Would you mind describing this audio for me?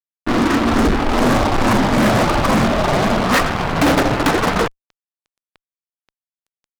skateboarders attempting tricks - take 05
grinding, skateboard-trucks, wheels